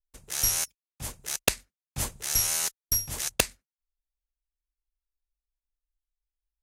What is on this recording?
HouseHold 125bpm01 LoopCache AbstractPercussion
Abstract Percussion Loop made from field recorded found sounds
Abstract, Percussion